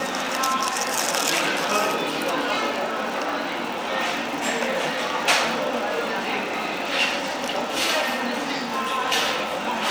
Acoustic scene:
cafe